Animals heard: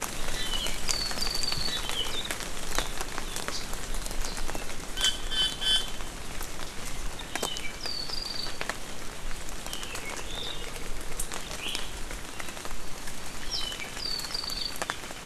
Apapane, Iiwi